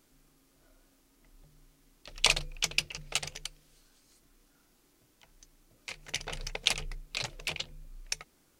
rattling old phone
This is the sound of an old brass and bakelite Bell telephone being picked up, rattled and put down again.